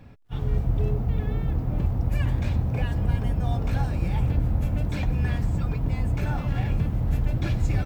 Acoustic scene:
car